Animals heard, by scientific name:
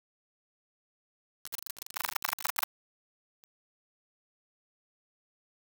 Anelytra tristellata